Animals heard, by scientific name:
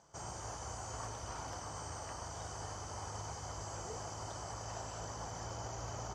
Neotibicen canicularis